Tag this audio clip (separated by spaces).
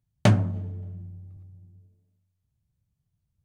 drums acoustic stereo